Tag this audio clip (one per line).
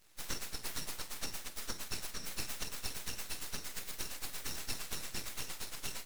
130-bpm
acoustic
ambient
beam
beat
beats
board
bottle
break
breakbeat
cleaner
container
dance
drum
drum-loop
drums
fast
food
funky
garbage
groovy
hard
hoover
improvised
industrial
loop
loops
lumber
metal
music